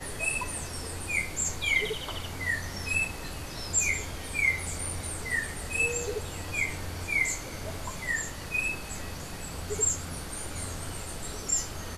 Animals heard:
Andean Motmot, Chestnut-capped Brushfinch, Golden-faced Tyrannulet, White-tipped Dove, Yellow-backed Oriole